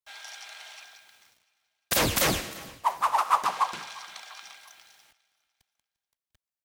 Grappling gun firing, followed by whipping sounds, and finished with a hit and tape winding noise.